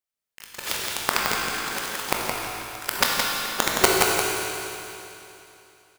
Ice 8 - reverse
Derived From a Wildtrack whilst recording some ambiences
footstep, effect, crack, foot, snow, BREAK, ice, cold, winter, freeze, field-recording, walk, frozen, frost, sound, step